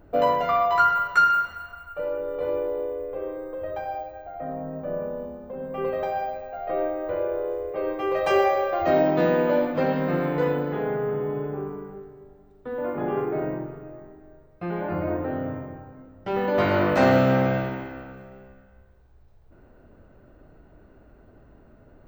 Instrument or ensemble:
solo piano